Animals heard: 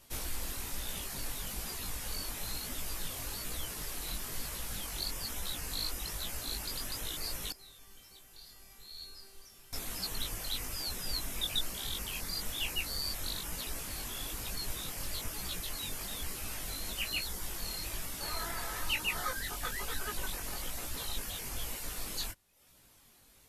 Erckel's Francolin, Eurasian Skylark